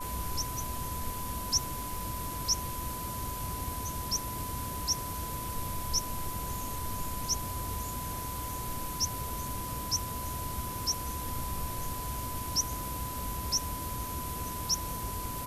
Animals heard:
White-crowned Sparrow